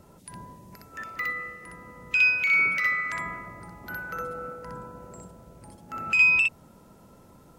music coming from a baby toy, can be used for creepy or noncreepy purposes.
babies, baby, bell, box, children, childrens, creepy, jack, jingle, lullaby, music, music-box, musicbox, scary, toy, tune